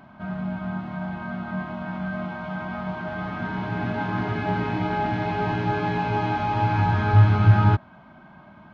Ambient Wave 41
As the title applies, a long ambient sound stretched to oblivion.
alive, ambiance, ambient, Dreamscape, effect, Elementary, instrument, midi, One, samples, sampling, vst